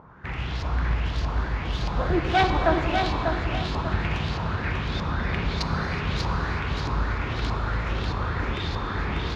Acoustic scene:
residential area